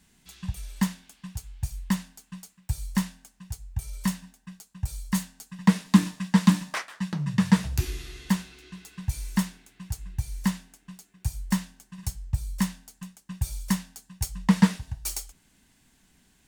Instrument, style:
drum kit, funk